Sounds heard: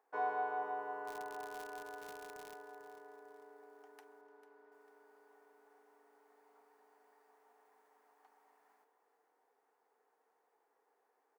guitar, plucked string instrument, musical instrument, music